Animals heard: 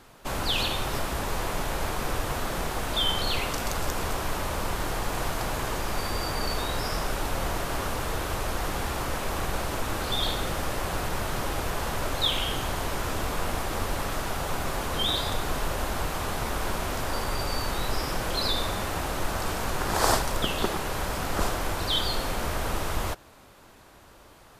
Black-throated Green Warbler, Blue-headed Vireo